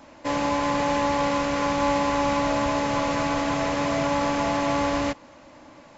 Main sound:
fan